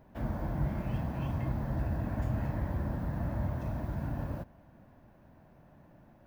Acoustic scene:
residential area